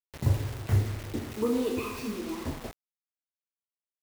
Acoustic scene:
elevator